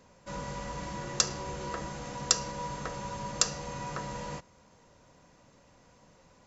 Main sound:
valve